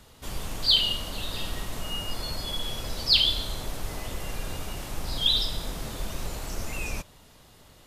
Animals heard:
Blackburnian Warbler, Blue-headed Vireo, Hermit Thrush, Unknown